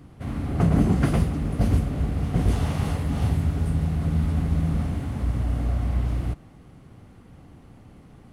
Train riding (inside)
Train running somewhere between Kudowa Zdrój and Wrocław (Poland),
Some nice train sounds from inside.
Recorded with Lenovo p2 smartphone.